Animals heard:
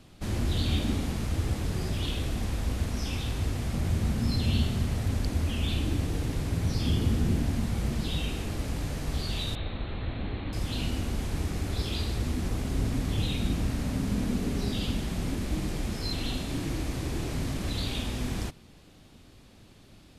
Red-eyed Vireo